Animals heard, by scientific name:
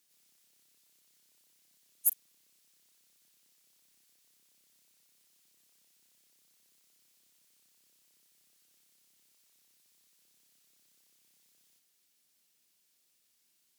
Steropleurus andalusius